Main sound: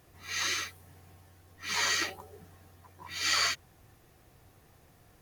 sniff